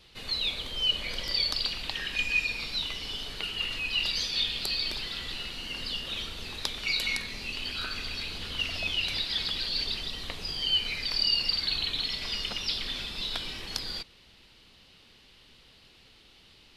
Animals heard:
Apapane, Hawaii Amakihi, Hawaii Creeper, Iiwi